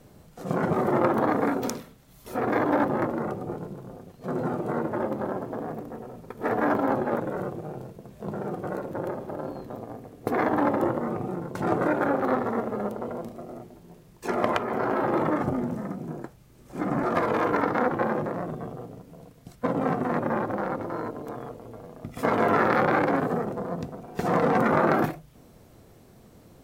Foley that sounds like a roar.
Suspense, Foley, Roar